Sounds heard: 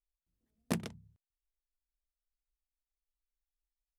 telephone, alarm